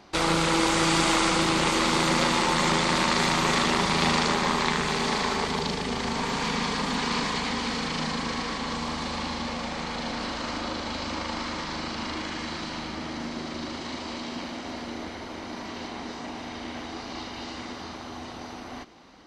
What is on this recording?
Police helicopter and a dozen cop cars, including a K-9 unit searching the hood, recorded with DS-40 and edited in Wavosaur. From a closer perspective after chopper patrol pattern moves south.